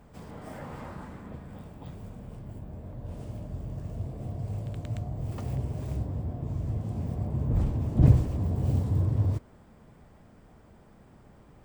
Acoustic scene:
car